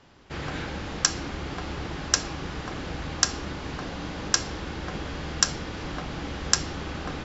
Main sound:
valve